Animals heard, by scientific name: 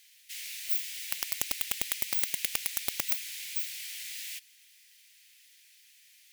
Poecilimon ebneri